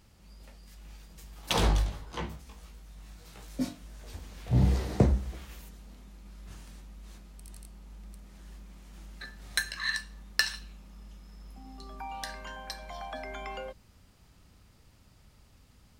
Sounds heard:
cutlery dishes, phone ringing, window open close